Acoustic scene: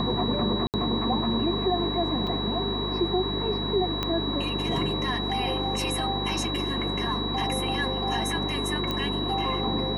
car